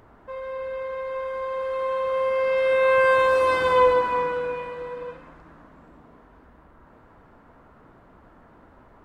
Horn Doppler 01
A recording of a passing car and its horn.
Recorded with a "zoom - H4n"